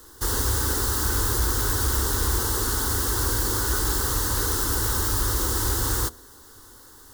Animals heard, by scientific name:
Parnassiana parnassica